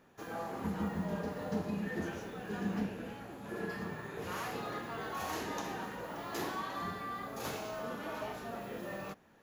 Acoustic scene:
cafe